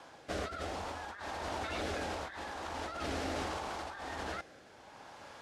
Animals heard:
Snow Goose